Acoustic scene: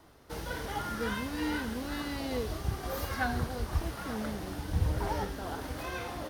park